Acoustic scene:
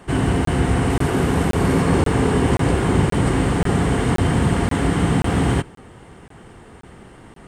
subway